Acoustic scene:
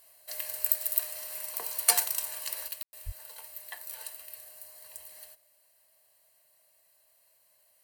kitchen